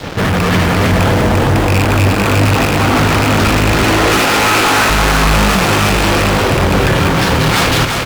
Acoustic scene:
street